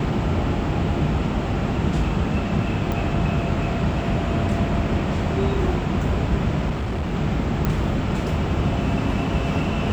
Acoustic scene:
subway